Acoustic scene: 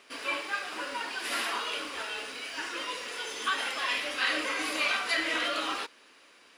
restaurant